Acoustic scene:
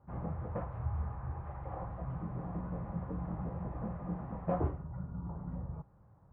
restroom